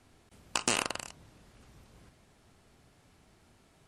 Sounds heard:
fart